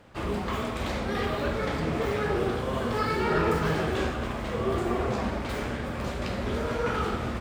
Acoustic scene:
subway station